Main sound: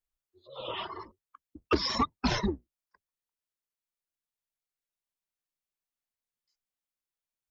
cough